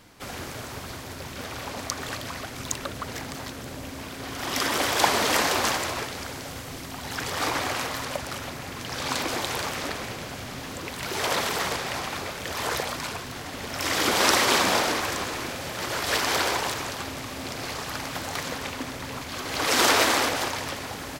Close field recording of medium ambient waves crushing on the shore of Kalundborg Fjord at Røsnæs. Water cascading through small stones as it pulls back into the ocean. Very distant vessel. Recorded at 2 meters distance, 120 degree with Zoom H2 build in microphones mid February.
river, ambience, ocean, relaxing, h2, field-recording, soundscape, gurgling, denmark, stereo, shore, waves-crushing, zoom, seaside, kalundborg, water, waves, breaking-waves, bubbles, sea, gurgle, nature, ambient, beach